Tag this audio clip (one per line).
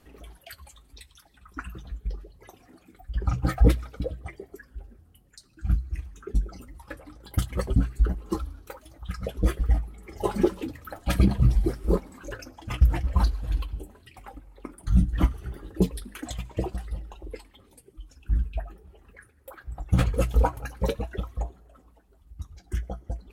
rocks
water
bump